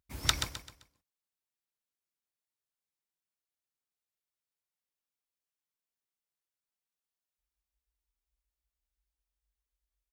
OWI Leveraction
lever action rifle cocking
shotgun, rifle, cowboy, western, cocking, lever-action